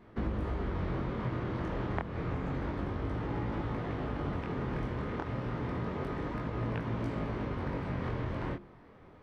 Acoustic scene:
residential area